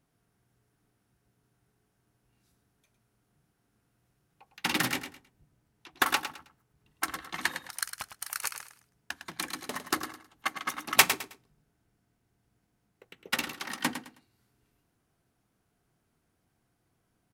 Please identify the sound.
Recording of stopping a playing cassette, flipping the cassette from side A to B and (re) starting the playing again.